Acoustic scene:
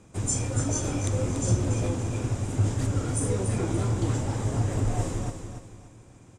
crowded indoor